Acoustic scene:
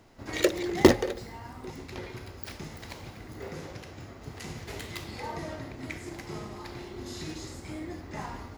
cafe